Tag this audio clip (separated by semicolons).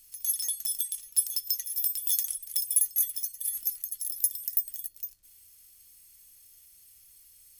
0; vol; key; shaking; chimes; natural; egoless; sounds